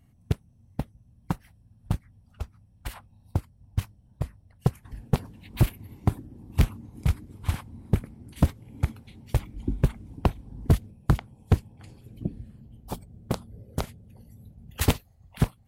Foot Steps on Carpet
Walked on a carpet. Recorded with my ZOOM H2N.
walk, steps, step, carpet, footsteps, walking, foot, footstep